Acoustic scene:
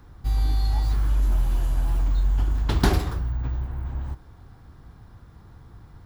bus